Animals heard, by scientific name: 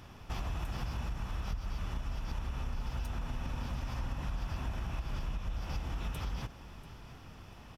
Pterophylla camellifolia